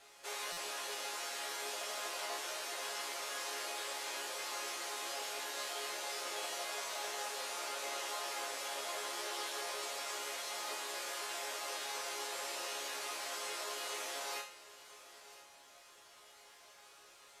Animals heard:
Blue-headed Vireo, Downy Woodpecker